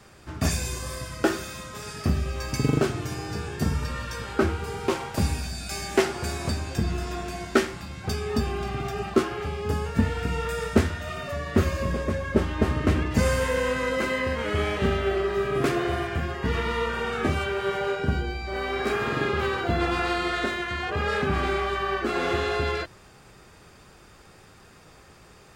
LS 33506 PH Parade
Parade (Calapan city, Philippines).
I recorded this audio file in the evening of January 1st of 2017, in Calapan city (Oriental Mindoro, Philippines). In the street, a parade held in honour of Santo Nino (Jesus Crist) was passing by. You can hear the band playing music while walking ahead of a statue of Santo Nino perched on a truck, and the ambience in the surrounding (people talking, vehicles, etc…)
Recorded with an Olympus LS-3 (internal microphones, TRESMIC ON).
Fade in/out and high pass filter 160Hz -6dB/oct applied in Audacity.
ambience, band, crowd, drums, field-recording, horn, instruments, music, new-year, parade, people, Philippines, street, trumpets, vehicles, voices